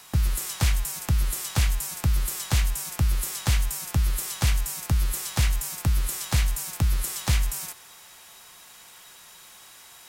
clubgroove 1 - 4 bars
The sound are being made with VST Morphine,Synplant,Massive and toxic biohazzard.